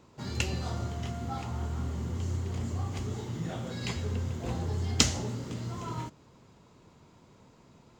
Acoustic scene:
cafe